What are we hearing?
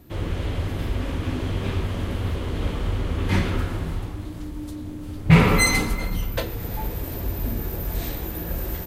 hissi 02 - elevator 02 - entering, door closes, elevator moves
Hissin sisätila, hissiin meno, hissi liikkuu, ovi aukeaa ja sulkeutuu - äänitetty zoom h2n and editoitu audacity - elevator - entering into eleator, door closes and opens, elevator moves, recorded with zoom h2n and edited with audacity, location: Finland- Riihimaki date: 2014
closes, door, driving, elevator, field-recording, interior, opens, stops